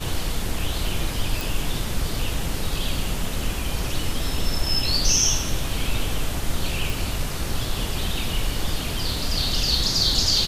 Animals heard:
Black-throated Green Warbler, Ovenbird, Red-eyed Vireo